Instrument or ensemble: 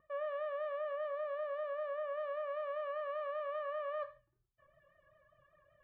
saxello